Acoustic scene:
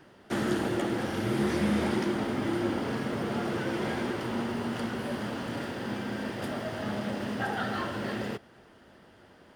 street